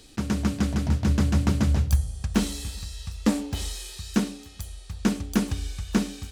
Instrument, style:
drum kit, blues